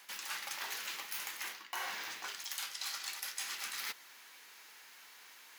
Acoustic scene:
restroom